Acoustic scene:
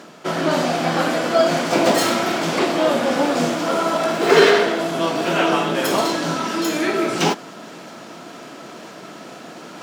cafe